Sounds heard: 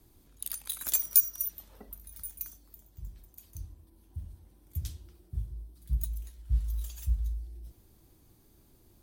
footsteps, keychain